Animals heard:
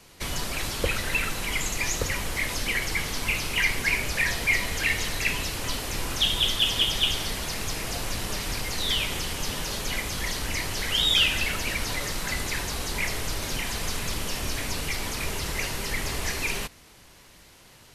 Waller's Starling, Yellow-whiskered Greenbul